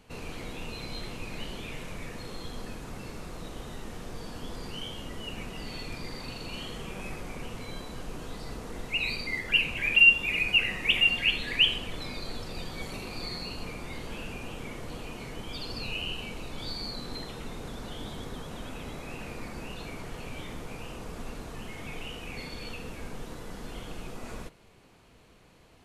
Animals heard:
Hawaii Creeper, Red-billed Leiothrix